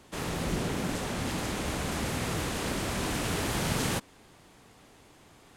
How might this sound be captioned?
Storm from balcony
Field recording of severe storm in Australia. Torrential rain, wind, thunder from sheet lightning. Rainbow lorikeets shelter nearby and call to each other. Recorded from balcony using Zoom H4n Pro
balcony, birds, lightning, rain, storm, thunder, thunder-storm, thunderstorm, weather, wind